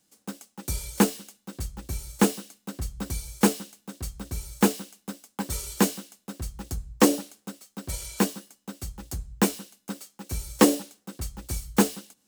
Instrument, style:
drum kit, funk